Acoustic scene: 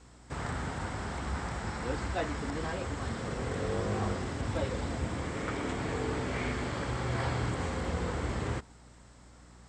street